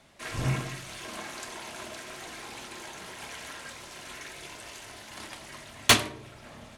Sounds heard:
toilet flush, domestic sounds and home sounds